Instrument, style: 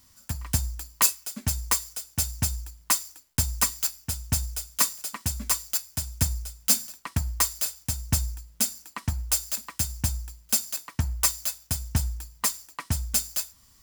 drum kit, middleeastern